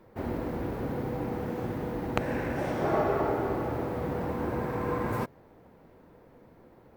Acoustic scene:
elevator